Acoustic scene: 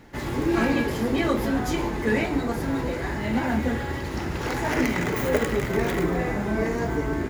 cafe